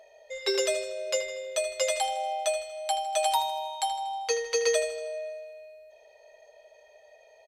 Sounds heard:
doorbell, door, domestic sounds and home sounds, alarm